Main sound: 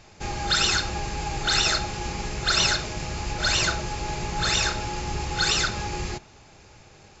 slide rail